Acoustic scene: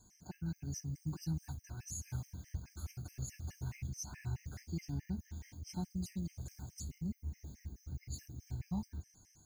car